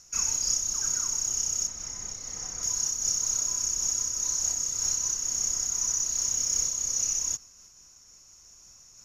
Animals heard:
Black-faced Antthrush, Buff-breasted Wren, Gray-fronted Dove, Thrush-like Wren, unidentified bird